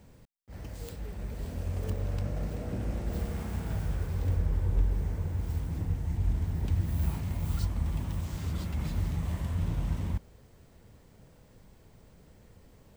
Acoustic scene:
car